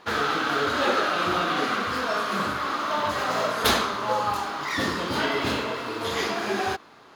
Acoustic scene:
cafe